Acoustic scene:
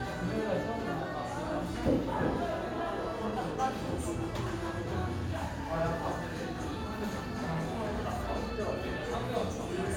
crowded indoor